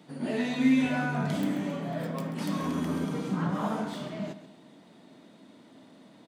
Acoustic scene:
cafe